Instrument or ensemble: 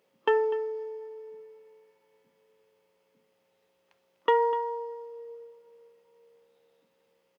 electric guitar